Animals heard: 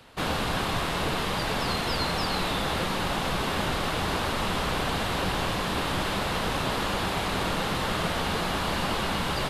Cabanis's Ground-Sparrow